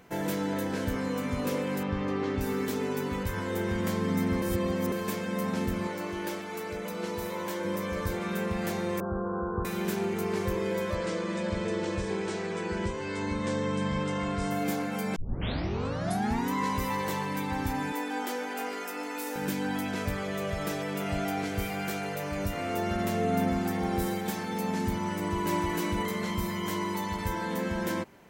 enigmatic adventure
An easy listening background soundtrack with strings and simple electronic motives. A new case is to be solved by the great Detective, whose name is being kept in secret...